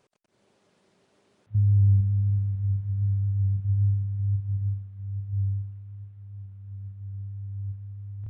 Created by recording my humming and lowering the pitch on Audacity. Can be used for ambience.